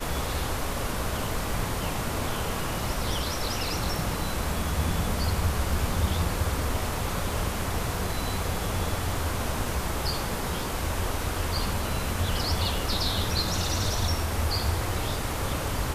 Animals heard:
Dusky Flycatcher, MacGillivray's Warbler, Mountain Chickadee, Spotted Towhee, Steller's Jay, Western Tanager